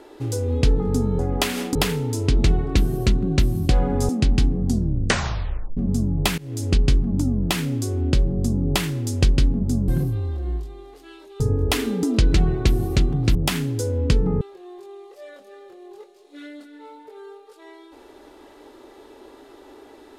ASM goof LOOP 4 Soul
Loop, Reason, Rhythm, beat